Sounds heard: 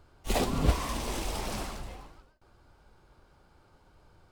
splash and splatter, liquid